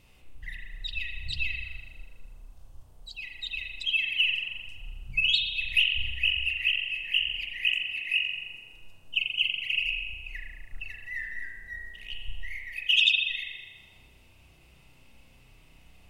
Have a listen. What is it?
Florida Mockingbird in my backyard
Just a quick recording before class today.
If you listen closely enough, there's some crows in the BG too.
Ambiance sound is the sound of a busy divided highway about 500 meters away. I processed this sound in Sony Sound Forge a bit to remove some of it.
Just beware, the sound file contains a slight camera double beep at 9 and 15 seconds, although for student film purposes I don't see any penalty for it. There's also some slight wind noise in the beginning since my clean foot sock didn't cover all of it, but same mind set as above, won't be too big a deal.
Here's a video
mockingbird, birds, bird, outdoor, sing, neighborhood, urban, florida-bird, florida-birds, song, mocking, nature, florida